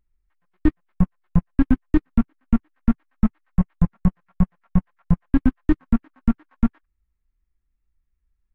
Wet pizza rat 2 (351998 lg steam-whistle-lo-fi)
Delayed distorted synth stab melody
delay, distant, dry, electric, electronic, loop, melodic, melody, remix, resample, rework, synth, synthesizer-loop, synthesizer-melody, synth-loop, synth-melody, trance